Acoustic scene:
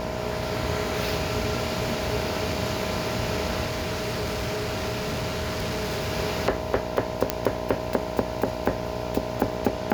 kitchen